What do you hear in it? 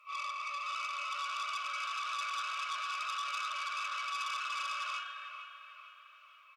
atmosphere noise 005
White noise processed with FIR-filter.